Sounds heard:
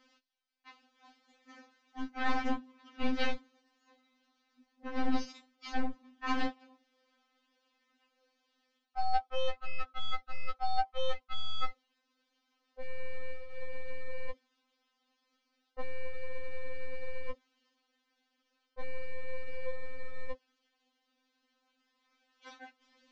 phone ringing, window open close